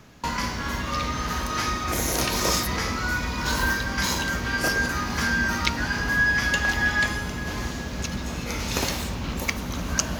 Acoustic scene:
restaurant